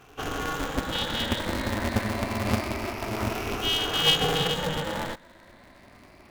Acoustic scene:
subway station